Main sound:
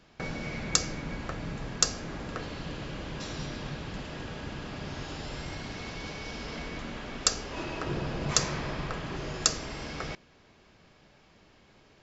valve